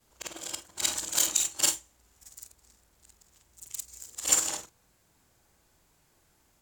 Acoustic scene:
kitchen